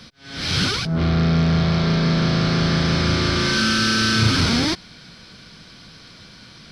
Weird guitar noise
Lots of treble covering a reversed pickscrape which grows into artificial feedback to finish. This sound was generated by heavily processing various Pandora PX-5 effects when played through an Epiphone Les Paul Custom and recorded directly into an Audigy 2ZS.
artificial-feedback, reversed-guitar-scrape